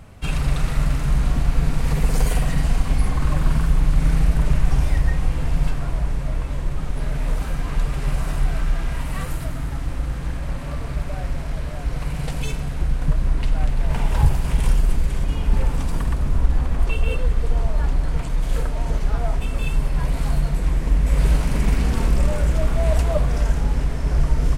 auto int driving Haiti slow speed windows open street sounds cars pass by honks
windows, open, driving, speed, auto, Haiti